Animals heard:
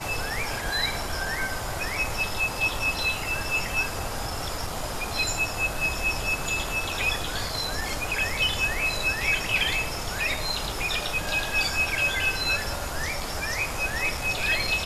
Sulphur-breasted Bushshrike